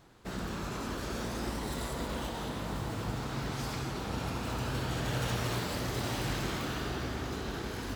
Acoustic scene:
street